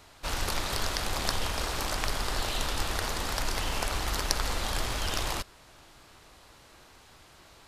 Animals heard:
Red-eyed Vireo